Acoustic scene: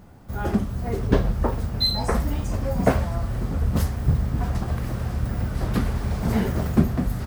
bus